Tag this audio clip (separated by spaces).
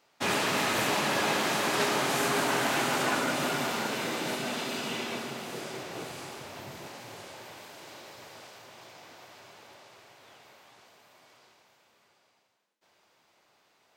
Electric electric-train express locomotive passenger-train rail rail-road rail-way railway traffic train transport transportation